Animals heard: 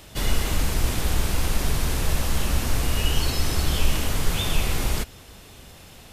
Hermit Thrush, Scarlet Tanager